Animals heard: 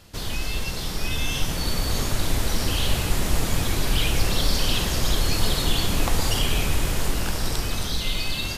Black-throated Green Warbler, Ovenbird, Red-breasted Nuthatch, Red-eyed Vireo